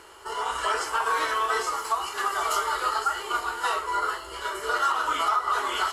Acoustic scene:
crowded indoor